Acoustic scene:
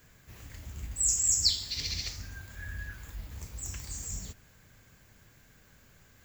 park